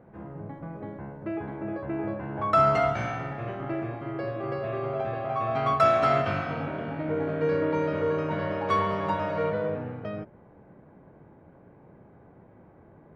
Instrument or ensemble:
solo piano